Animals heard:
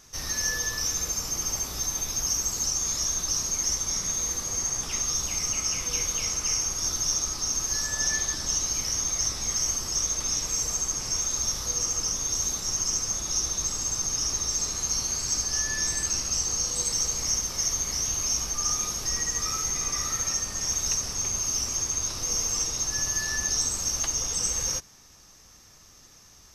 Amazonian Motmot, Black-faced Antthrush, Black-throated Antbird, Blue-gray Saltator, Cinereous Tinamou, Gray-fronted Dove, Undulated Tinamou, White-winged Becard